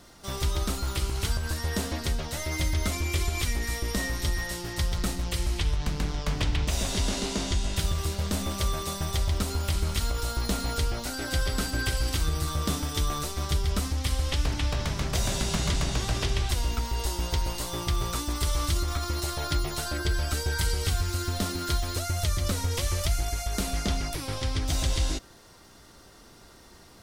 There is Hope
110, Bass, BPM, C-minor, Drums, Electronic, Hope, Hopefull, Loop, Music, Synth